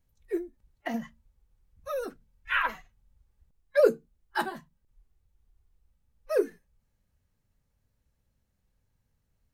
goblin fighting
Some fighting sounds (voicing) a goblin might make. Recorded on Zoom H2, only effect: raised voice by three semi-tones.
agression, attack, fight, gnome, goblin, gollum, imp, oof, whump